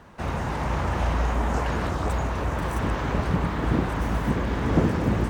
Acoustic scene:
street